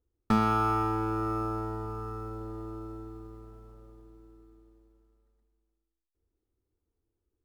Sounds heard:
acoustic guitar, guitar, plucked string instrument, musical instrument, music